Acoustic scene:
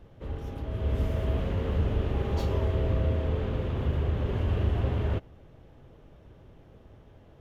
bus